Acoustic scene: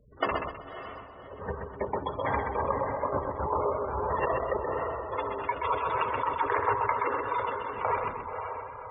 kitchen